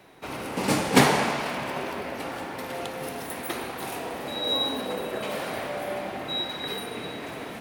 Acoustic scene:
subway station